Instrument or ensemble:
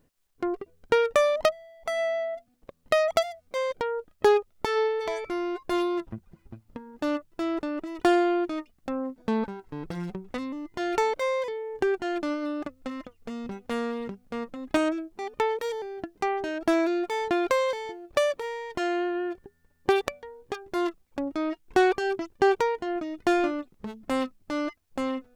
acoustic guitar